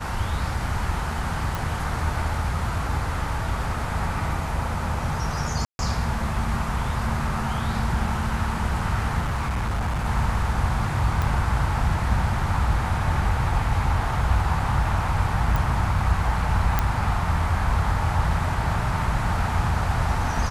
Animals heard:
Chestnut-sided Warbler, Northern Cardinal